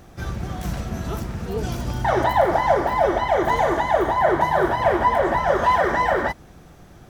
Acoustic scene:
street